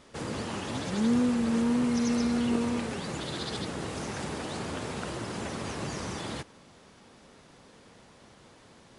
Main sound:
cowbell